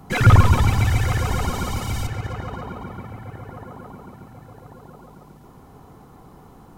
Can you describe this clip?
Roland JP8000 sound effect
A jp8000 sound effect